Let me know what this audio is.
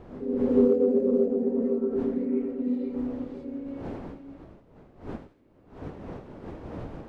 A ghost chant. Made with Audacity